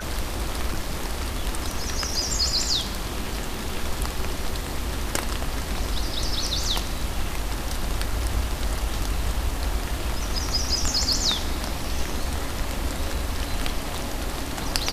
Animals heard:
Black-throated Blue Warbler, Chestnut-sided Warbler